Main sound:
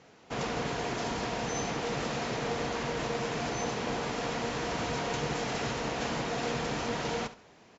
fan